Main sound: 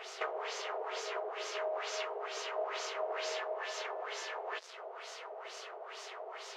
fan